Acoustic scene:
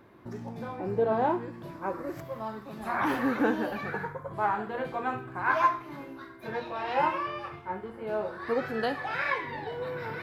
crowded indoor